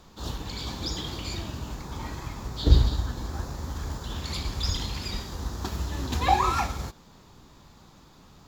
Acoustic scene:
park